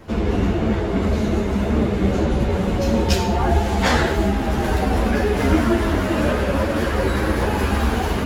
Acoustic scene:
subway station